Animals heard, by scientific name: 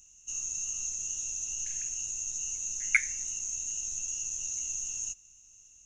Leptodactylus podicipinus, Pithecopus azureus